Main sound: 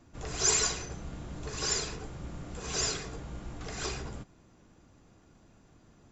slide rail